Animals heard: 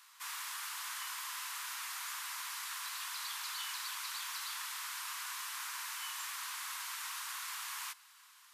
Ovenbird